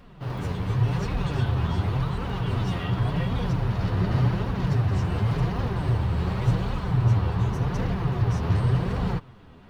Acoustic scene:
car